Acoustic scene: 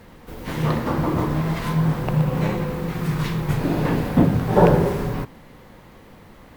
elevator